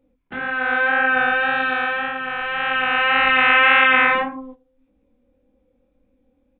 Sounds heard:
bowed string instrument, musical instrument, music